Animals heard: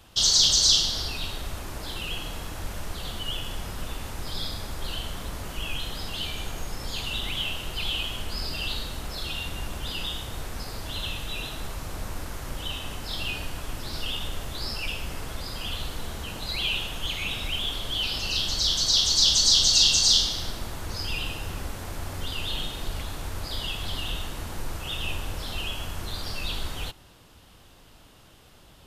Black-throated Green Warbler, Ovenbird, Red-eyed Vireo, Scarlet Tanager